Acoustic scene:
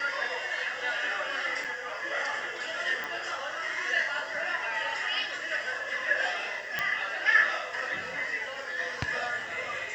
crowded indoor